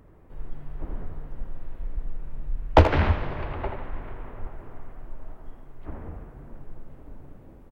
Recorded 70mm salute cannons at a distance of about a half a mile. The battery of cannons in near a river in a valley on the Hudson River.
cannon, military, explosion